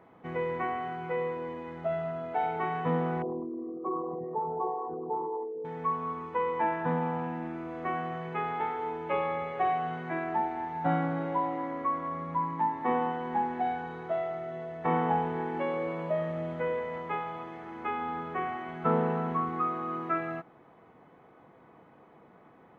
sunny theme
A short calm piano musical theme suitable for using as a soundtrack to a game or a movie scene.
calm, film, piano, relaxing, score, soundtrack, sunny, theme